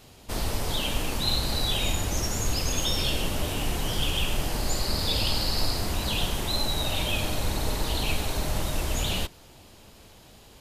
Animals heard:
Brown Creeper, Eastern Wood pewee, Pine Warbler, Red-eyed Vireo